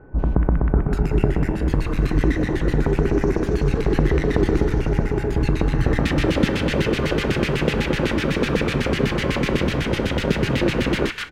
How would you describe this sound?
Abstract sounds created by Doug Nottingham for Richard Lerman's Sections realization using Apple Logic, Moog Voyager and .com synthesizers.